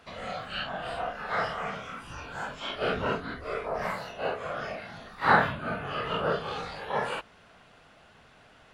mosters of the abyss2 (PS)
Isn't Paulstrech a wonderfull program? Supernatural voices seem to emanate from beyond the grave in this sound stretched with Paulstretch.
breathy, eery, synthetic, air, ghost, wind, breath, streched-sounds, supernatural, paulstretch, synthetic-vocal, processed, wisper, evil, ethereal, scary, horror